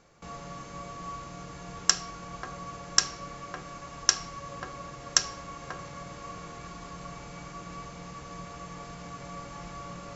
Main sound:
valve